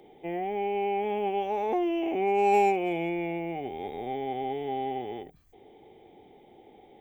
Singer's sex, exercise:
male, arpeggios